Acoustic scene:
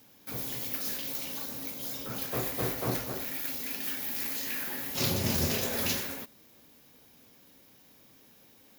restroom